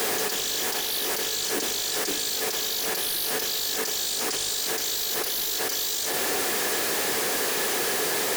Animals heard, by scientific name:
Chorthippus mollis